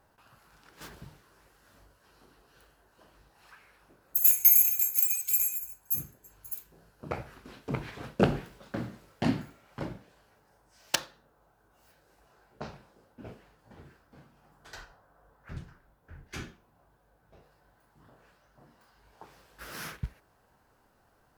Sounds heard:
door open close, footsteps, keychain, light switch